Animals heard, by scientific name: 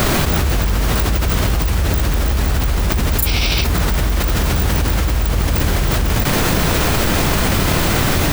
Pholidoptera fallax